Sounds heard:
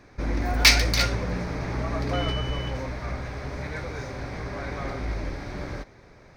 bus, motor vehicle (road), vehicle